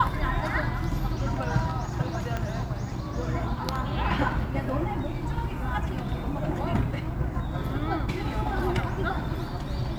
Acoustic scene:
park